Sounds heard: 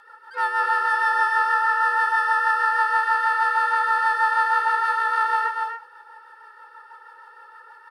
wind instrument and woodwind instrument, musical instrument, music